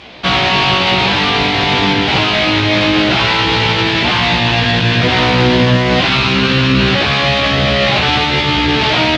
12 first electric guitar power chords
From E to E. Note-5th-8th (Power chord)
Guitar, Electric